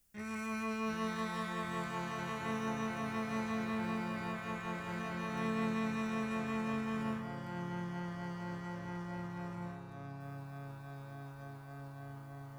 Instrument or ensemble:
cello